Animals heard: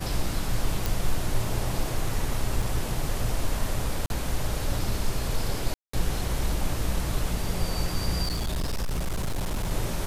American Goldfinch, Black-throated Green Warbler